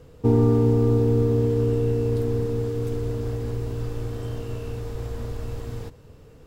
yamaha Bb6
More chords recorded with Behringer B1 mic through UBBO2 in my noisy "dining room". File name indicates pitch and chord.
yamaha, chord, multisample, major, guitar, acoustic